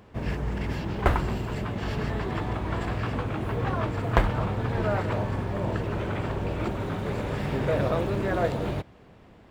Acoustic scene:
crowded indoor